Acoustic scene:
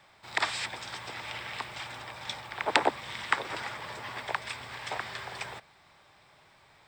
elevator